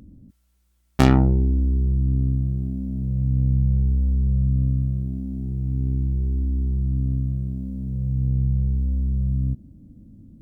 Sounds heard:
keyboard (musical), musical instrument, music